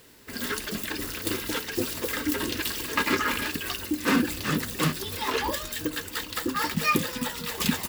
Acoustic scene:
kitchen